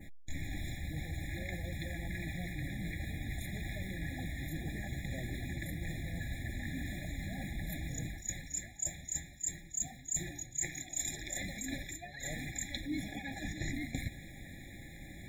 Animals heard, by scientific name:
Pholidoptera aptera